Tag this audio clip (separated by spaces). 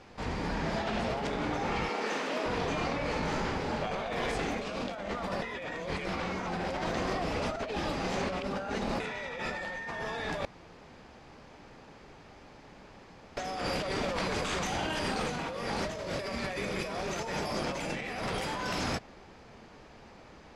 cars cuba havana old people street